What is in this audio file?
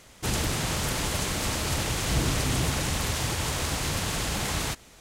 Thunder Storm Nonstop Thunder
A very energetic thunderstorm recorded outside. The thunder is almost nonstop.
2 Primo EM172 Mic Capsules -> Zoom H1 Recorder